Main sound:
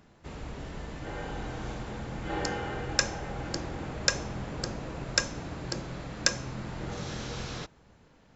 valve